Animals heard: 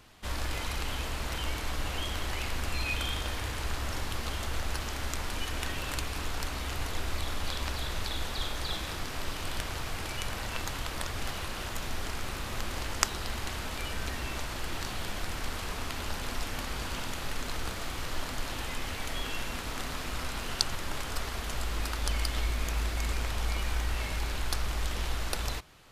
Ovenbird, Rose-breasted Grosbeak, Wood Thrush